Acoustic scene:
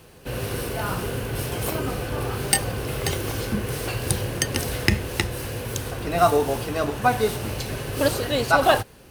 restaurant